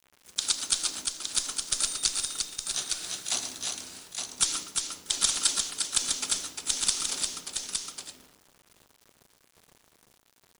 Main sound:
bell